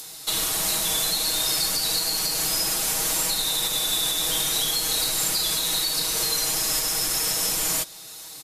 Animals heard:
Winter Wren